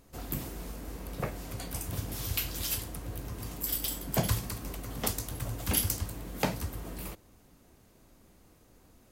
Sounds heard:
footsteps, keyboard typing, keychain